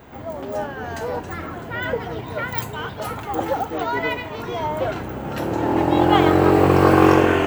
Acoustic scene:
residential area